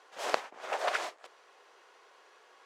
Cloth, Bedding, brush, sweep, back and forth-011
The sound of a blanket or sheet being moved tumbled or manipulated
bedding, brush, cloth, sweep